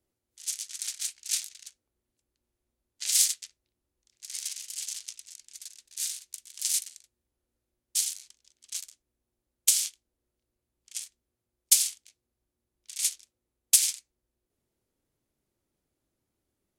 An assortment of sounds made using a cloth bag full of glass marbles.